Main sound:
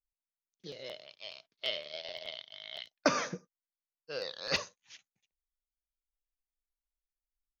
throat clearing